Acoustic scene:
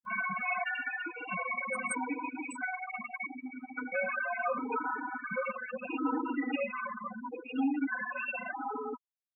subway station